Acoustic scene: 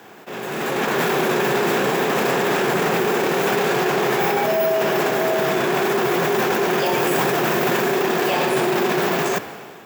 subway station